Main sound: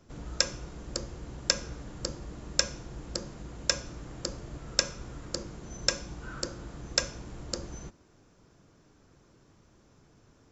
valve